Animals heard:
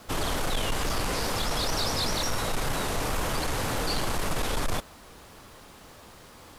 Dusky Flycatcher, MacGillivray's Warbler